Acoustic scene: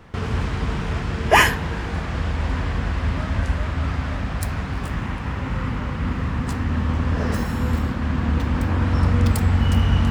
residential area